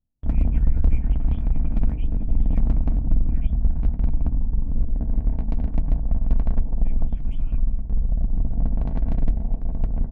Space X -Falcon 9
Recorded live at Cape Canaveral AFB, Florida. 09/07/2014 1:00AM in the media viewing area. This is as close as you can get to a live launch approx. one mile.
The mic was placed on the front seat of the news truck in order to cut out any other outside noise. You are hearing the real sound of the powerful new Space X Falcon 9 rocket with over 1.3 million pounds of thrust at lift off. Even close to launch pad 40 it takes the full sound a few second to reach the mic.
This was the launch of AsiaSat6, a high speed communications satellite that will cover a large swath of Southeast Asia for broadcasters such as Thaicom.
engine, Falcon, 9, live, X, Spase, Adobe, power, field-recording, rocket, Merlin, Audition, usb, recorded, talking, shaking, rumble, tremendous, powerful, launch, Space4, earth, announcer, mic, engines, yeti